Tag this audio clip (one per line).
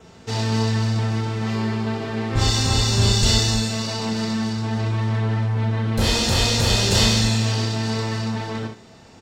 battle
epic
military
music
rising
song
tension